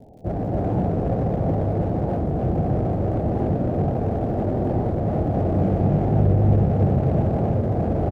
traffic heavy throaty downtown Havana, Cuba 2008